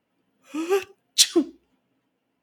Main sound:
sneeze